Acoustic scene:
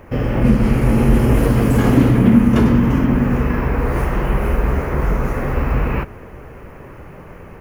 elevator